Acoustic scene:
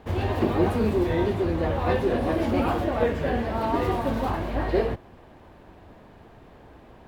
cafe